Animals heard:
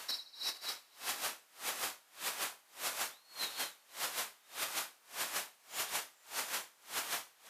Eastern Wood pewee, Pine Warbler